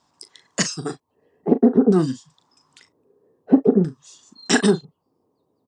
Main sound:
throat clearing